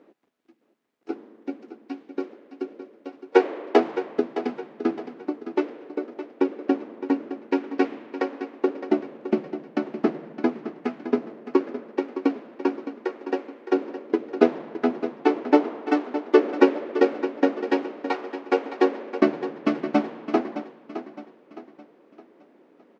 Microphone rhythmically tapped and set to a vocoder
rhythm, synth, vocoder